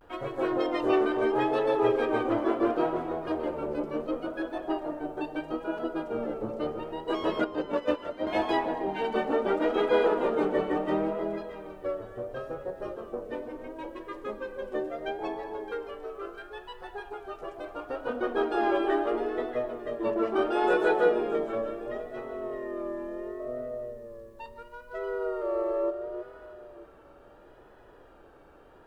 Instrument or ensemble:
wind octet